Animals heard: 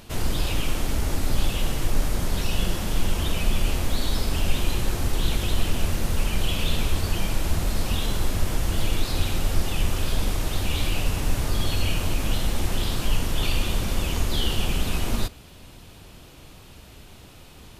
Red-eyed Vireo